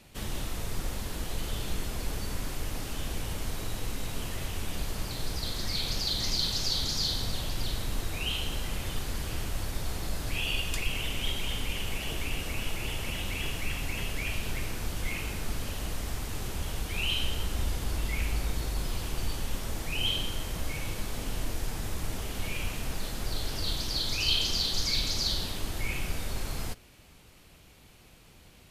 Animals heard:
Great Crested Flycatcher, Ovenbird, Red-eyed Vireo